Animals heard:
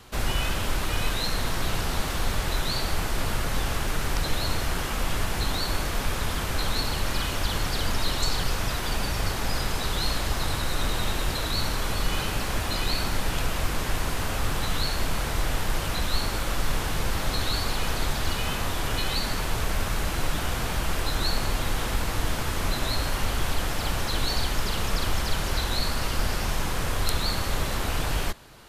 Ovenbird, Red-breasted Nuthatch, Winter Wren, Yellow-bellied Flycatcher